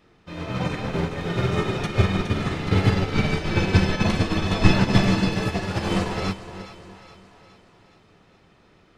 Ambient sounds of sea and people and amusements at Herne Bay, Kent, UK in the last week of July 2021. Things were probably a little quieter than usual because of coronavirus even if the official lockdown ended a week or so earlier.
Herne-Bay, ambient, field-recording, seaside